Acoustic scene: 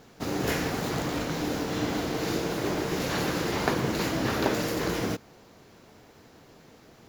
subway station